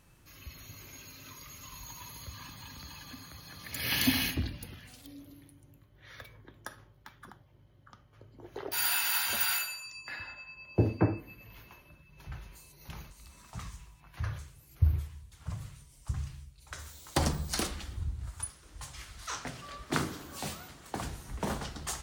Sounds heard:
bell ringing, door open close, footsteps, running water